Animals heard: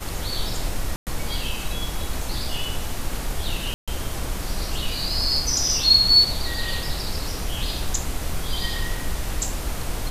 Black-throated Green Warbler, Blue Jay, Hermit Thrush, Red-eyed Vireo, Yellow-rumped Warbler